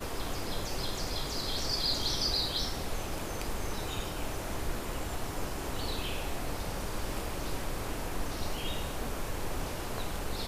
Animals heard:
Blackburnian Warbler, Blue-headed Vireo, Common Yellowthroat, Ovenbird